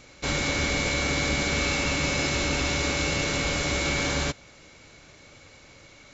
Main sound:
pump